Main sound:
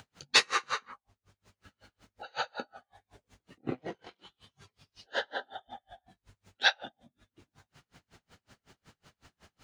sigh